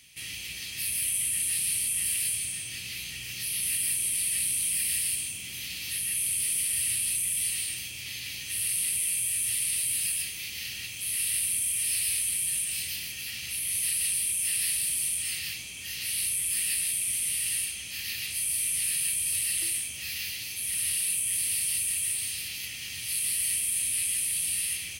The second recording taken in the evening of August 10th 2013 in Williams, IN at the edge of the Mesic Prarie field.